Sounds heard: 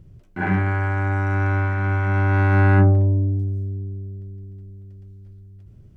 bowed string instrument, musical instrument, music